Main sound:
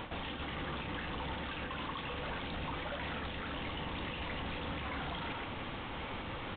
pump